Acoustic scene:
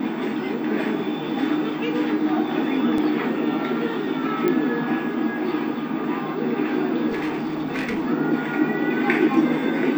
park